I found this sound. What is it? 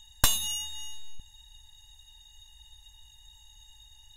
fpphone-bellding
The bell on a pull-along toy phone, which chimes when the dial is rotated.